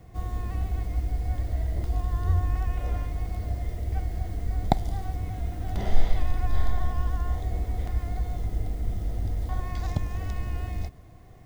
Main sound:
mosquito